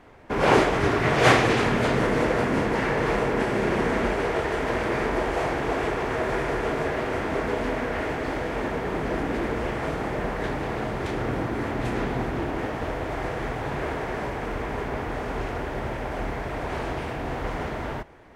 augo8 platform trolley
General station ambience and train sounds at Doncaster station in Yorkshire, England.
field-recording, platform, train